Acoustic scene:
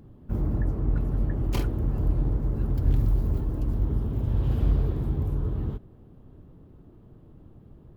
car